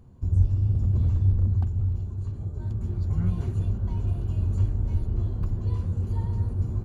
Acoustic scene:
car